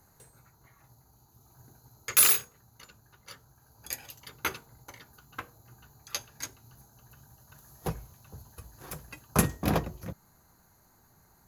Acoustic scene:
kitchen